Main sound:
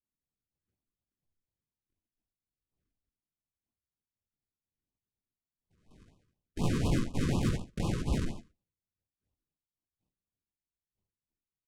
cough